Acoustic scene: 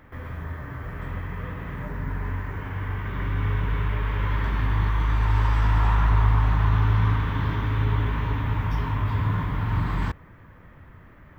street